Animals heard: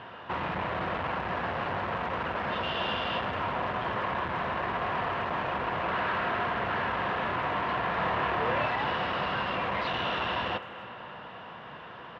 Red-winged Blackbird